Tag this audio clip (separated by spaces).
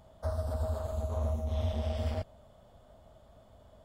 120-bpm loop rhythmic-drone ambient drone-loop